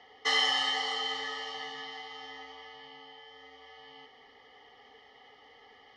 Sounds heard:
hi-hat, cymbal, percussion, musical instrument, music